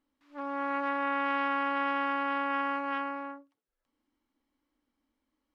trumpet-csharp4
Part of the Good-sounds dataset of monophonic instrumental sounds.
sample, single-note